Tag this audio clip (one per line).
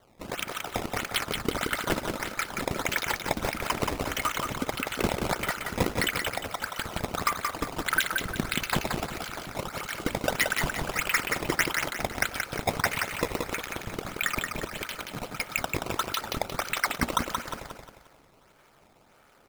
xy
deep-frying
frying
stereo
cooking
oil
sizzle